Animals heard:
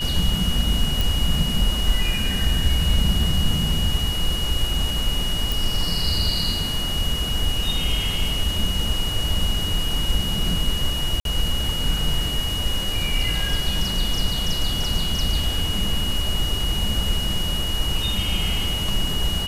Ovenbird, Pine Warbler, Wood Thrush